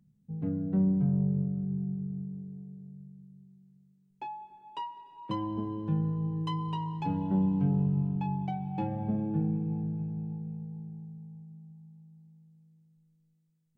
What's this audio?
relaxation music #21
Relaxation Music for multiple purposes created by using a synthesizer and recorded with Magix studio.
harp, meditation, relaxing